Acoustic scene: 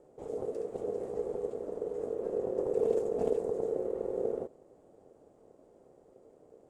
bus